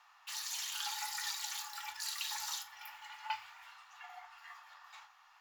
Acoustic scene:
restroom